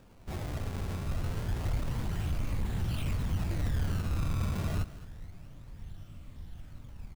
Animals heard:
Black-and-white Warbler, Black-throated Blue Warbler, Red-eyed Vireo, Veery